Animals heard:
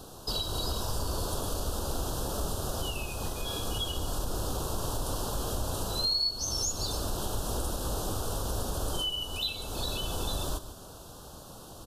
Hermit Thrush